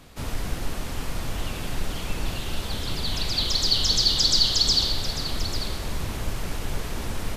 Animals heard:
Ovenbird, Scarlet Tanager